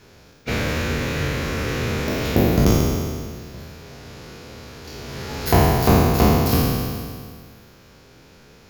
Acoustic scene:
kitchen